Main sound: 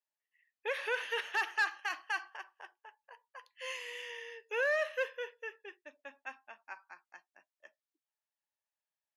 laughter